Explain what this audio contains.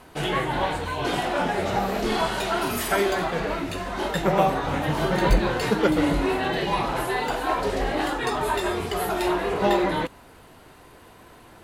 ambience - restaurant
The ambience in a busy restaurant.
People, Restaurant